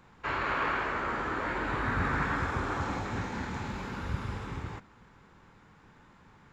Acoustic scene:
street